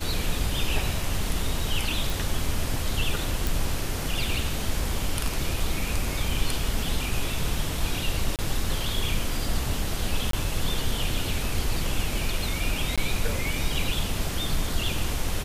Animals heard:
Blue-headed Vireo, Eastern Wood pewee, Red-eyed Vireo, Tufted Titmouse